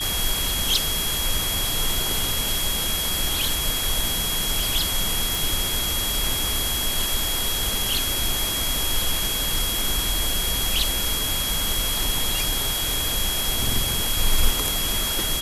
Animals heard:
Hawaii Amakihi, House Finch